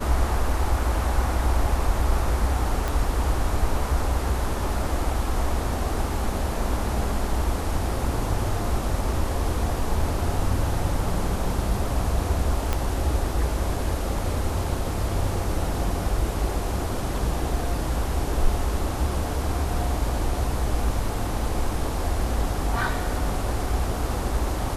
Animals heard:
Snow Goose